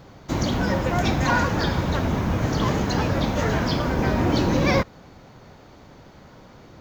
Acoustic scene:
park